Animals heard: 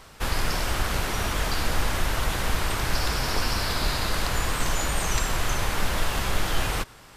Blackburnian Warbler, Pine Warbler, Unknown Mammal